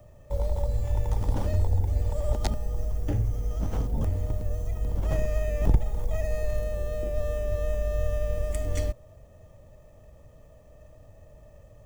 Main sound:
mosquito